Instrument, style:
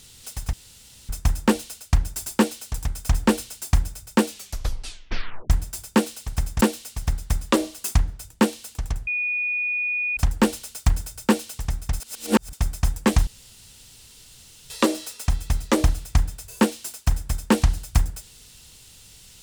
drum kit, rock